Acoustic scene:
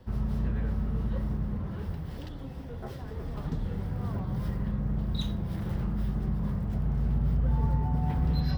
bus